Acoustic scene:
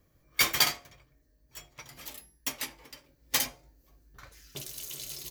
kitchen